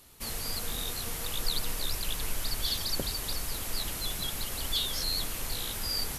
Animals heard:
Eurasian Skylark